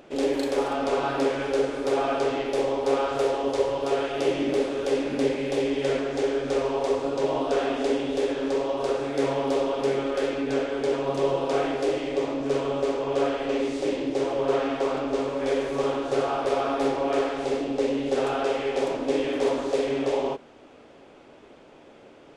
Recorded in Osaka Shitennoji Temple, 19.07.2013. All monks sing together in a rhythmic way accompanied by mokugyo strokes on each syllabe. Recorded with internal mics of Sony PCM-M10.